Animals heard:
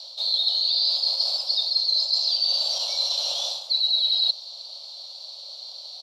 Black-throated Blue Warbler, Chestnut-sided Warbler, Rose-breasted Grosbeak, Winter Wren